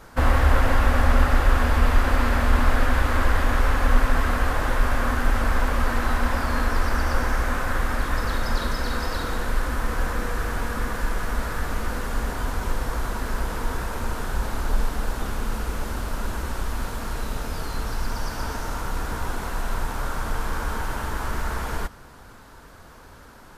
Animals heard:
Black-throated Blue Warbler, Ovenbird